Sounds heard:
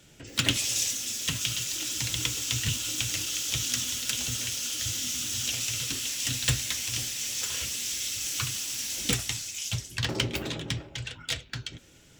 keyboard typing, running water